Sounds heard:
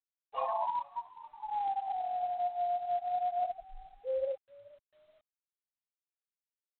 dog, domestic animals and pets, animal